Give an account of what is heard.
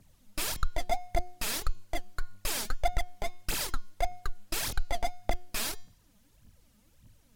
Casio pt-1 "rock 2" drum pattern
80s, retro, drumloop, casio, loop, pt1, rock